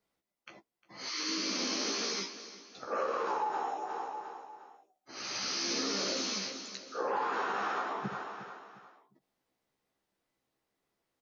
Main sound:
sigh